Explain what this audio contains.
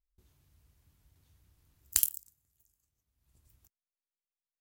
I'm a student studying sound and I and recording sounds this is one of the recordings.
This sound is a dry stick broken in half by hand.